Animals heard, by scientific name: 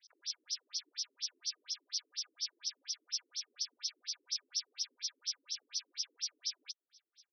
Thopha saccata